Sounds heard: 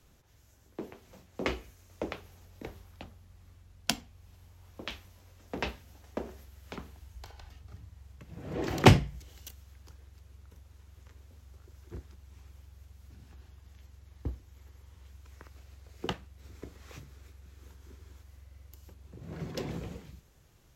footsteps, light switch, wardrobe drawer open close